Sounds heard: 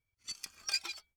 dishes and pots and pans, glass, domestic sounds and home sounds